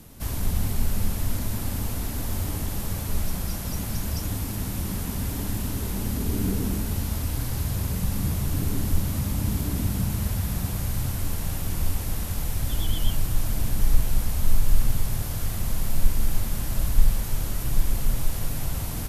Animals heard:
unidentified bird